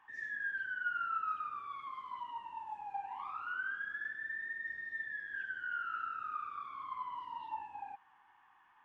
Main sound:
siren